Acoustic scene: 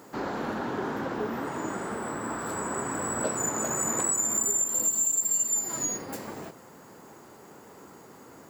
street